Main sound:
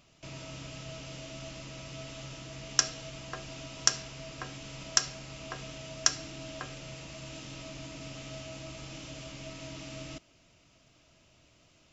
valve